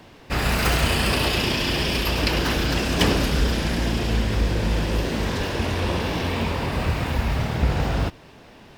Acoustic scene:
residential area